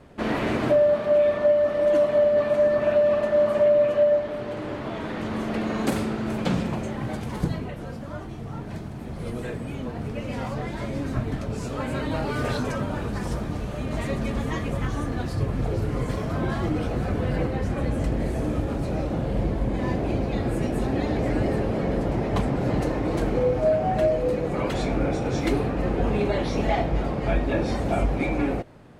metro underground ambient opening closing doors noisy transport catalan spanish barcelona
ambient, closing, doors, metro, noisy, opening, transport, underground